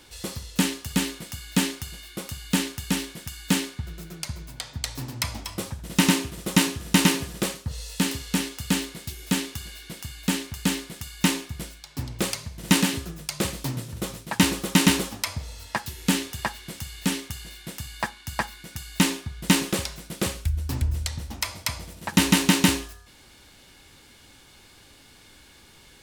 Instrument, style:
drum kit, afrocuban